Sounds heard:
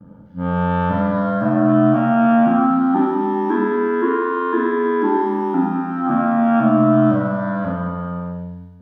wind instrument and woodwind instrument, musical instrument, music